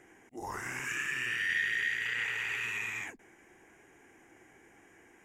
Toni-PigSqueal
Pig Squealing recorded by Toni
pig, voice